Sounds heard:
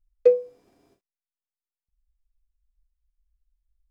cowbell, bell